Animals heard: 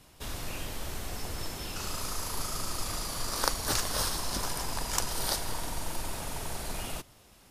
Black-throated Green Warbler, Red Squirrel, Red-eyed Vireo